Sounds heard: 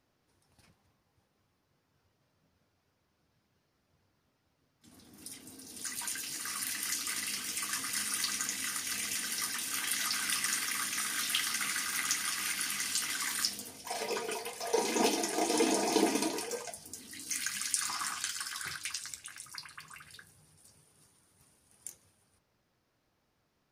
running water